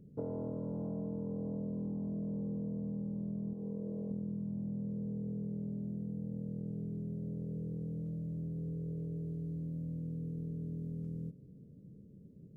a multisample pack of piano strings played with a finger
piano, strings, multi, fingered